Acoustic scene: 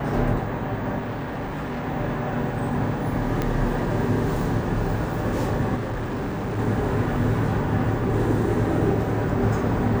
elevator